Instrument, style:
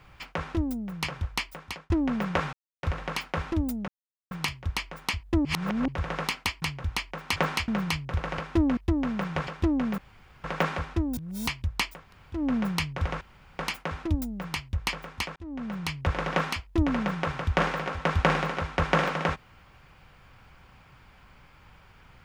drum kit, latin